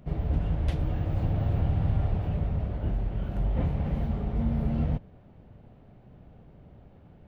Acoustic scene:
bus